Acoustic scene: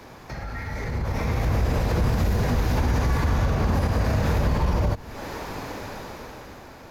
subway station